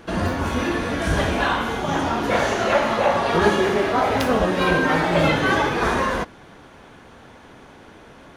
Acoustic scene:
crowded indoor